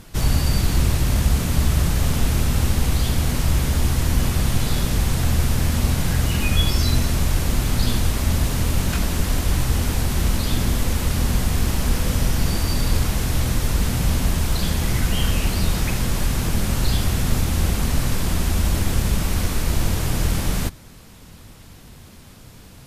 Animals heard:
Black-throated Green Warbler, Blue-headed Vireo, Swainson's Thrush, Yellow-bellied Flycatcher